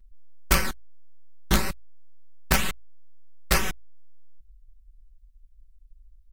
buncha crunchy snares for chopping